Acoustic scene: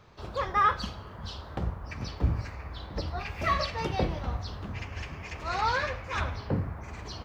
park